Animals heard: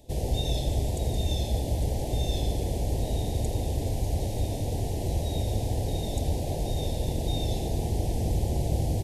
Blue Jay